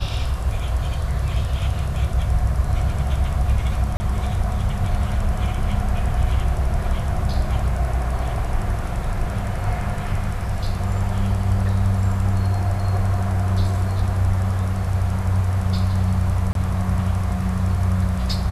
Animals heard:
Red-winged Blackbird